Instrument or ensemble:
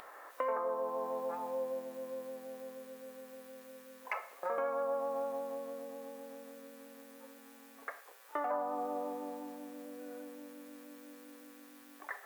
electric guitar